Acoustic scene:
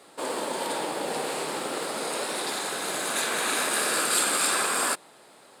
residential area